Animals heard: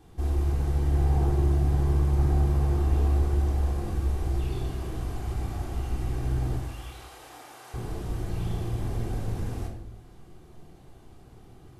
Red-eyed Vireo